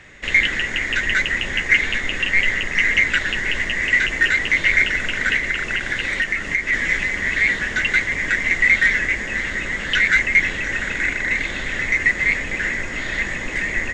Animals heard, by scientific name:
Boana bischoffi, Elachistocleis bicolor, Scinax perereca, Sphaenorhynchus surdus